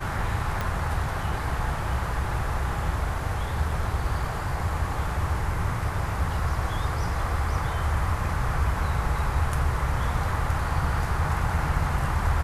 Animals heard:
unidentified bird